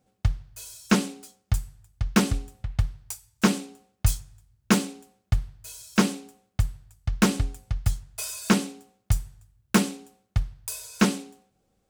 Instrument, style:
drum kit, funk